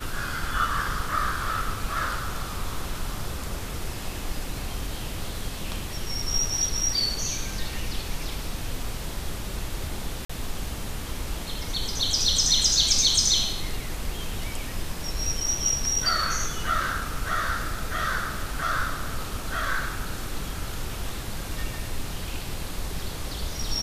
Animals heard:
American Crow, Black-throated Green Warbler, Ovenbird, Red-eyed Vireo, Rose-breasted Grosbeak, Wood Thrush